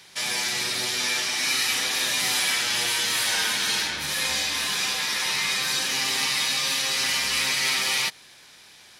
Sierra en empresa
Un sonido de sierra que grabe en mi trabajo
fiel-recordin, industrial, machinery